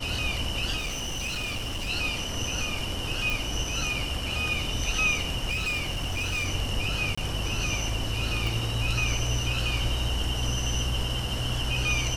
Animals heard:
Brown Jay